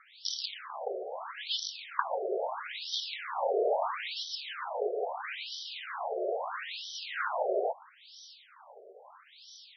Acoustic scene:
residential area